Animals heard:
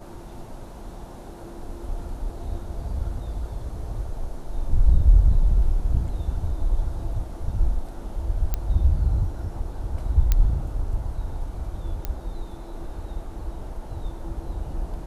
Red-winged Blackbird